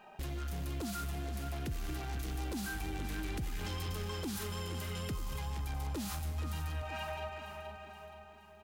Melodic Dubstep loop
A nice dubstep loop for putting in your musicproject.
bass, beat, dance, drum, dubstep, loop, melodic, techno